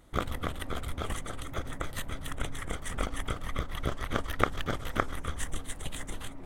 Scratching on metal piping, varying speeds
industrial, metal, pipe, scratch, scratching, sticks